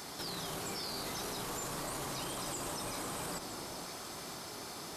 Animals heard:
Rufous-collared Sparrow